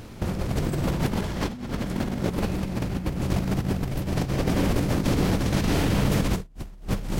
08 Worms Cathedral main transcept
These recordings were made during a location-scouting trip I took some time ago to southern Germany, where we had a look at some cathedrals to shoot a documentary.
I took the time to record a few atmos with my handy H2...
This is an atmo of the Worms Cathedral's main transcept.